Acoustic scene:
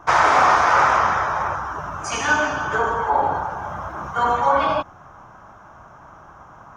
subway station